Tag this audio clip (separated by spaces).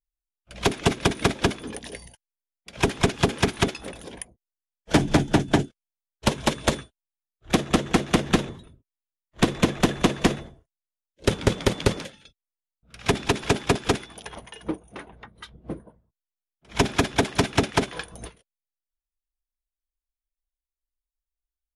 arms army attack bomb charge defense explosive game grenade gun military missile projectile shooting suppression tactical technology turret weapon